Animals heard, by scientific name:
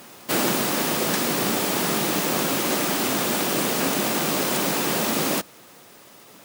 Chorthippus mollis